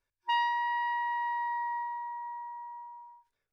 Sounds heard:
wind instrument and woodwind instrument, musical instrument, music